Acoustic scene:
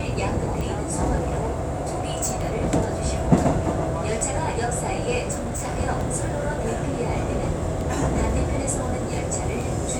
subway